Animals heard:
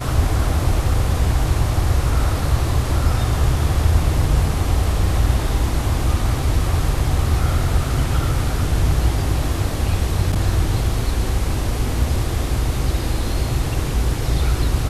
American Crow, American Goldfinch